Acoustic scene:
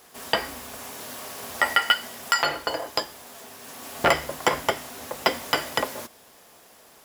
kitchen